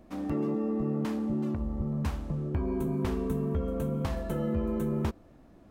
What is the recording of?
bells dance
A ridiculously weird and goofy experimental track combining the sound of bells and dance tunes which I made just for fun a long time ago. Why would anyone need this? I have no idea!
bells, comedy, dance, fast, fun, funny, goofy, ortodox, rhytmic, ridiculous, strange, weird